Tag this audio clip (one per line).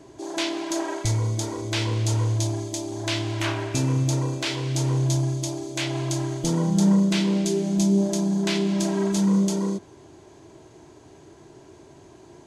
Philosophical
indiedev
Thoughtful
indiegamedev
games
game
videogames
gamedeveloping
gamedev
music-loop
sfx
gaming
loop
video-game
Puzzle
music
videogame